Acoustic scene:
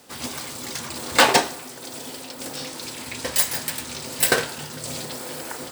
kitchen